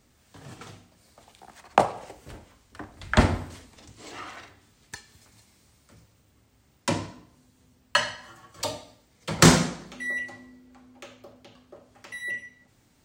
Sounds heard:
cutlery dishes, microwave